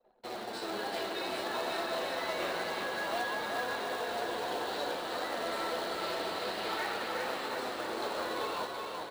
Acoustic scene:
crowded indoor